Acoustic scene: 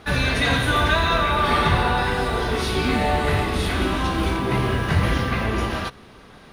restaurant